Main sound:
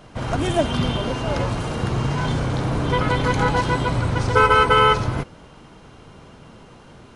car